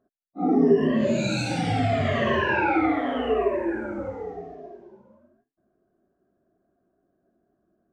Powering down your futuristic vehicle... or robot? I dunno. This one has more mid range and is a balance of ver.1 and ver.2.